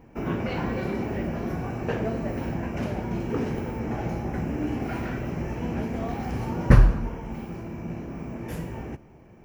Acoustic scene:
cafe